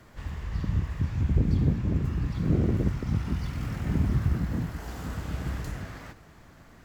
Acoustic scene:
residential area